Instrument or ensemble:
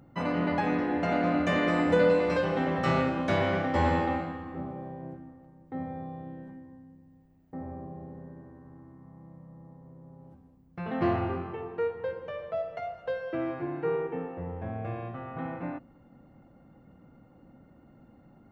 solo piano